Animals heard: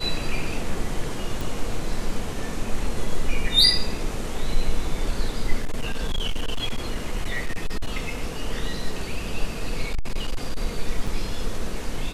Apapane, Iiwi